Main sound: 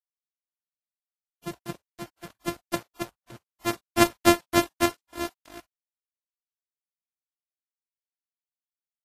laughter